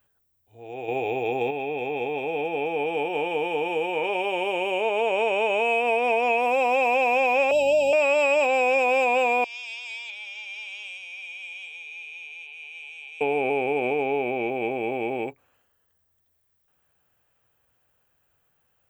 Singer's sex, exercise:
male, scales